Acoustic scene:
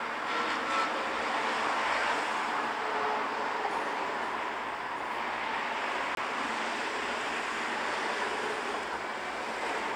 street